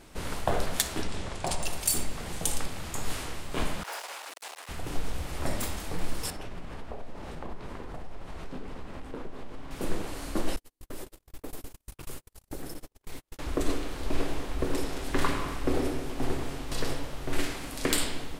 porch door lock
Nine-story building. Open door-lock on the porch and go. Hear footsteps.
Recorded at 2012-10-14.
door-lock, city, porch, footstep, lock, steps, town, step